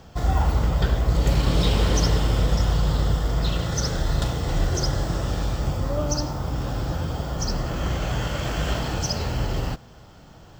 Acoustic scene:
residential area